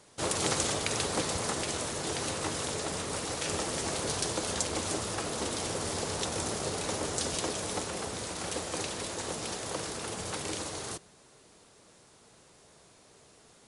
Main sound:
rain